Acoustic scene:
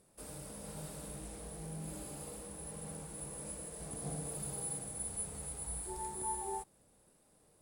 elevator